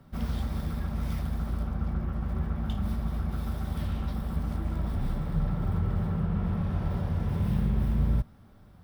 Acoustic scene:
bus